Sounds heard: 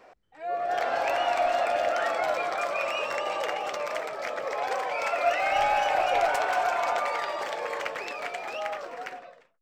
applause, crowd, cheering, human group actions